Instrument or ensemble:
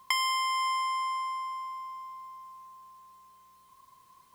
fm piano